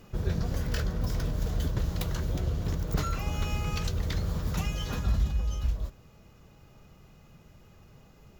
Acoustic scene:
bus